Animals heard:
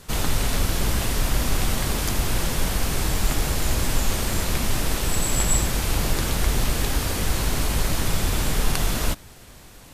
Black-and-white Warbler, Golden-crowned Kinglet